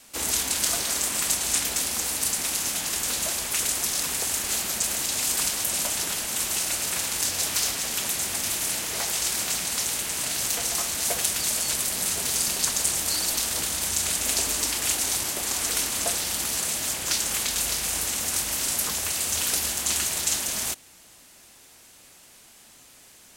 AMB Rain 4824 Se5SP 01
General ambience from a window on a rainy day.
Captured on Se5 matched stereo pair into a Sound Devices 552.
Feline vocals courtesy of Moksha.